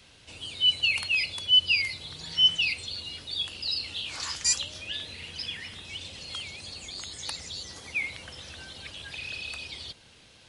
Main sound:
cow moo